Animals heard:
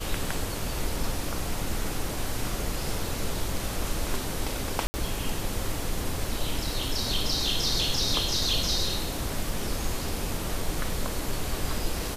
Black-throated Green Warbler, Ovenbird